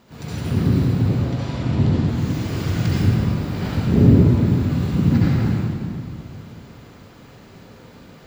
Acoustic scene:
residential area